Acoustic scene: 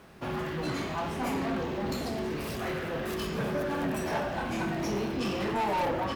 crowded indoor